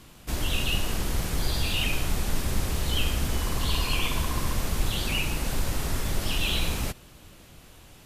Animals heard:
Downy Woodpecker, Red-eyed Vireo